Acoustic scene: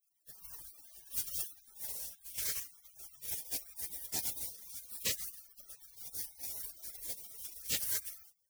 kitchen